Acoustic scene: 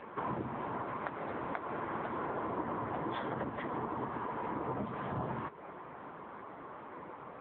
car